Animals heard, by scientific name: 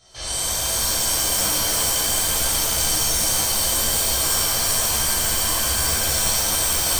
Phyllomedusa distincta